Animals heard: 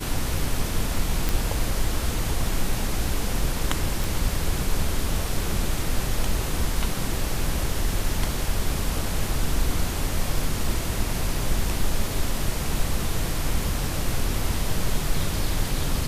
Ovenbird